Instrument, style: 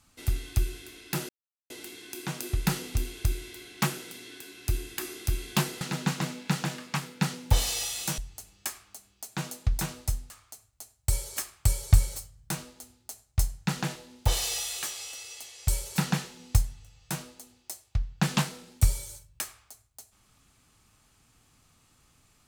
drum kit, rock